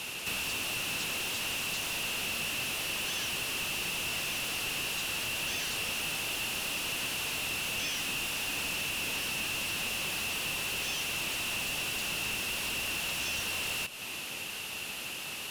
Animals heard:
Hawaii Amakihi, Japanese Bush Warbler